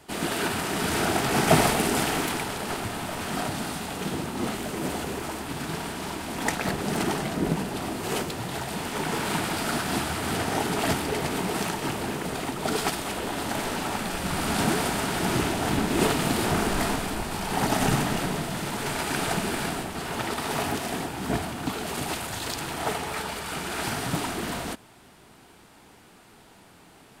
Dubrovnik Rocky Beach Sea by the Wall 02
Recorded at the beach of the City Wall of Dubrovnik, Croatia
Adriatic, Beach, Croatia, Dubrovnik, Ocean, Rocks, Sea, Splash, Summer, Wall, Water, Waves